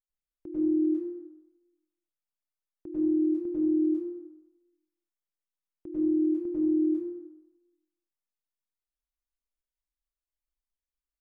Example of the British-style telephone ringing tone, namely 400hz and 440hz in a 0.4, 0.2, 0.4, 2.0 sequence, repeated several times.